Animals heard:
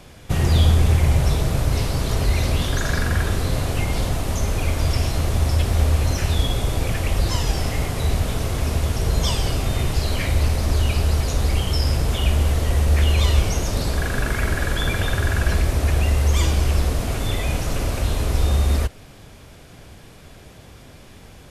Gray Catbird, unidentified bird